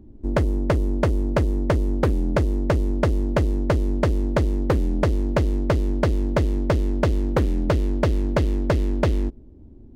distiorted kick1
distortion, hard, hardcore, hardstyle, kick, tekno